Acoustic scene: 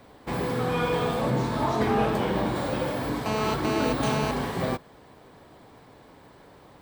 cafe